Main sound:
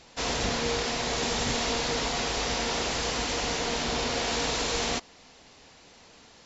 fan